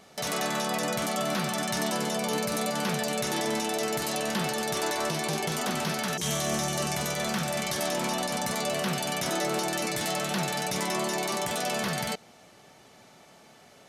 Loop- Ethereal 2
A loop created from one of my constructs (jcg) using Buzz software.
from the same piece as Ethereal_1 but with percussion.
fairy, fantasy, magic, sparkle